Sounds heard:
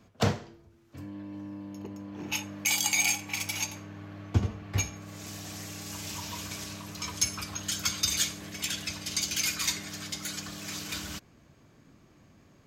cutlery dishes, microwave, running water